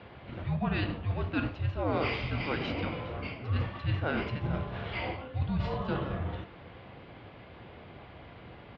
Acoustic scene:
restaurant